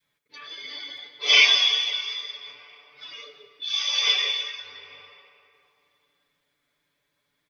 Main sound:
sigh